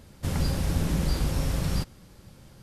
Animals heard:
unidentified bird